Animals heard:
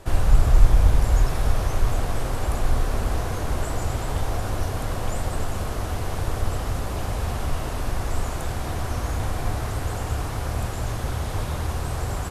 Black-capped Chickadee